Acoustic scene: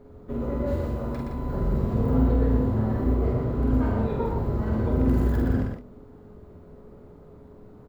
bus